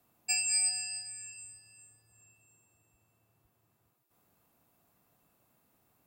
Wrench hit F#3
Recorded with DPA 4021.
A chrome wrench/spanner tuned to a F#3.